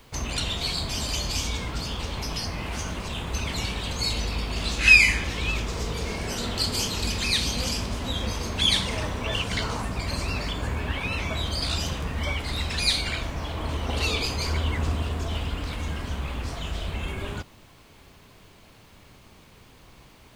In the small zoo at summer. Park naturalists. Center of city. Tweet. Noise of cars and tram on the road. Somebody talks on the mobile phone. Sound of thunderstorm incoming.
Recorded: 25-07-2013.
XY-stereo.
Recorder: Tascam DR-40
atmosphere, birds, ambient, ambience, soundscape, city, background-sound, ambiance, field-recording, mammal, town, noise, zoo, animal